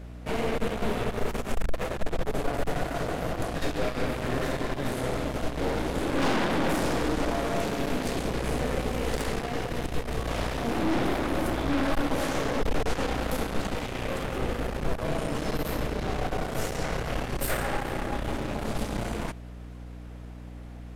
Grand Central Station, New York